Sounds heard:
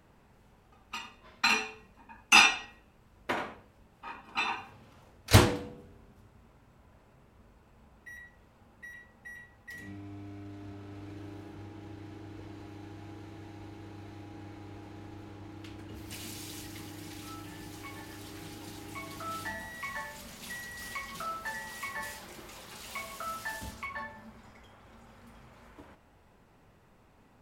cutlery dishes, microwave, phone ringing, running water